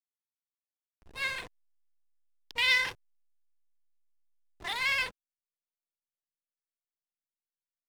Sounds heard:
meow, cat, domestic animals and pets, animal